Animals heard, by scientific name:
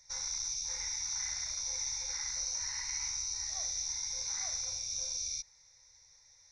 Boana albopunctata, Boana lundii, Physalaemus cuvieri